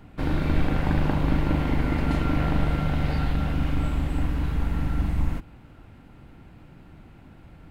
Helicopter Flyby, Distant, A
Raw audio of a helicopter taking off from a nearby field hidden behind some trees, hovering for a moment above the trees (with the sound no longer muffled), before flying away from the recorder. The helicopter was roughly 100 meters away.
An example of how you might credit is by putting this in the description/credits:
The sound was recorded using a "H1 Zoom recorder" on 8th October 2017.
distant, flyby, helicopter